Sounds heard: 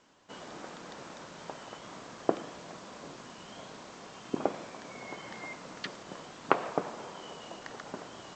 fireworks, explosion